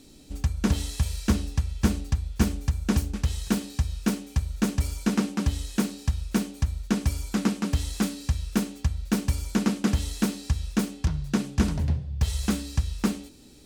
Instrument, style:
drum kit, jazz